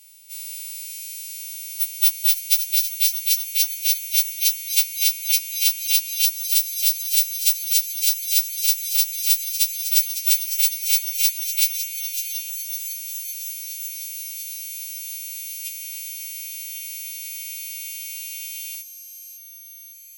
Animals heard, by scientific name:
Poecilimon propinquus